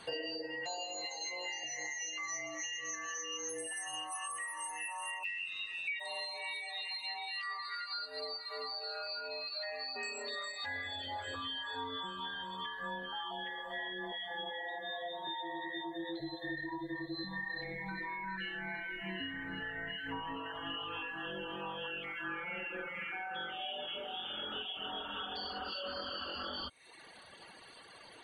This is an impression of water. It is created with the Clavia Nord Micro Modular and processed with a Boss SE-50. 'Water' consists only of sine-waves, that represent its fluidness.
As water can be steam, rain as well as ice, the waves are modulated
into a different spectrum. Water is affected by the other elements.
ambient, competition, elements, soundscape, water